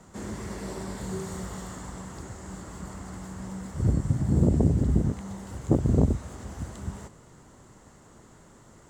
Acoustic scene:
street